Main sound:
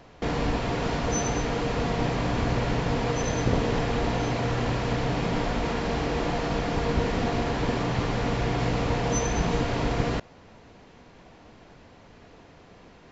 fan